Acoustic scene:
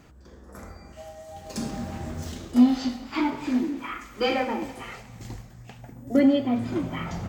elevator